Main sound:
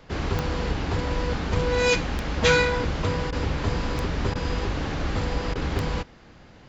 slide rail